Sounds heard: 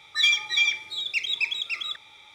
bird, wild animals, animal